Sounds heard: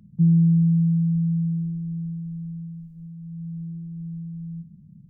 bass guitar, guitar, plucked string instrument, musical instrument, music